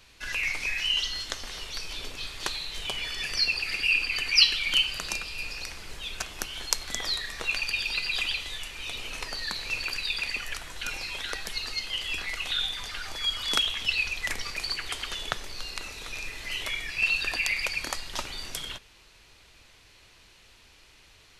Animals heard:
Apapane, Hawaii Amakihi, Red-billed Leiothrix